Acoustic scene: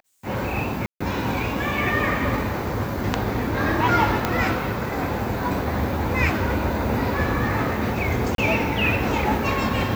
park